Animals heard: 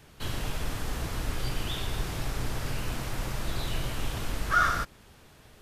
American Crow, Red-eyed Vireo